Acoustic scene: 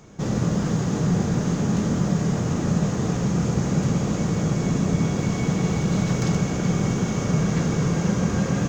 subway